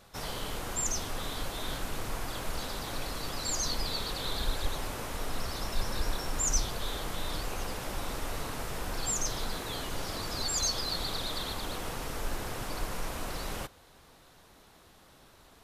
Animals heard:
Dusky Flycatcher, Green-tailed Towhee, MacGillivray's Warbler, Mountain Chickadee, Yellow-rumped Warbler